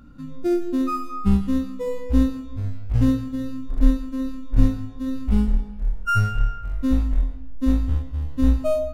pure data improvisations (9)
estudos e divertimentos diversos ao pd.
digital-synthesis, electronic, fora-temer, free-improvisation, glitch, long-shot, noise, programming, pure-data, soundscape, synth